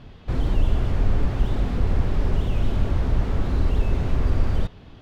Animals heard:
Black-throated Green Warbler, Red-eyed Vireo